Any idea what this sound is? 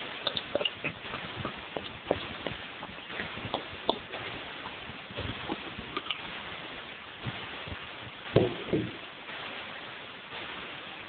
weissbier-bottle opening
Weissbier - open a bottle and fill the glass
beer, beer-bottle, cap, fill, filling, glass, hiss, open, opener, plop, weissbier